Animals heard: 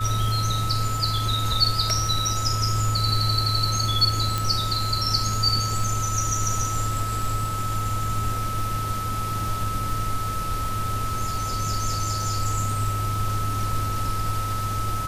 Blackburnian Warbler, Golden-crowned Kinglet, Winter Wren